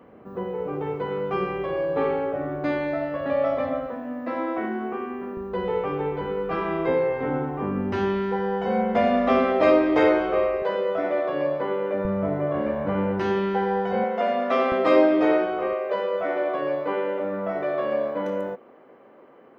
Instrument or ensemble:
solo piano